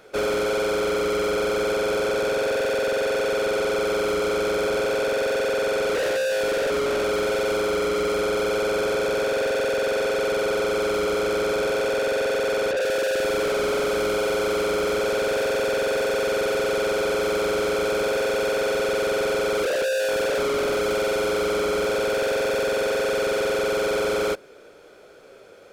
Distorted sin wave scream 6 [LOUD]
dark, distortion, noisy, loud, hard, processed, distorted, sfx, experimental, vst, noise, hardcore, flstudio, sine, gabber